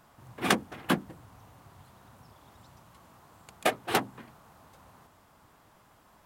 Car doors locking/unlocking
Automatic car doors locking and unlocking using the remote.
remote, unlocking, car, automatic, door, locking